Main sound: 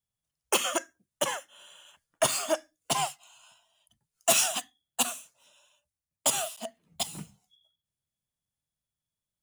cough